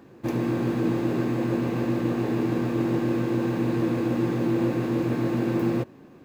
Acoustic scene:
kitchen